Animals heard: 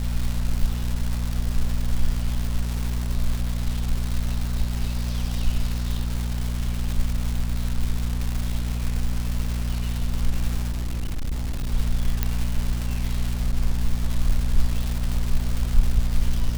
Ovenbird, Red-eyed Vireo